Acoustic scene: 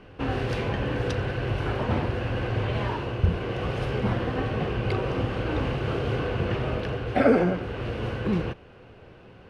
restaurant